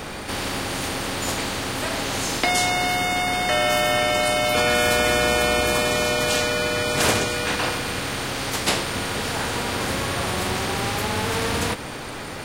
Sound of the People Mover Detroit (no airco, not much people)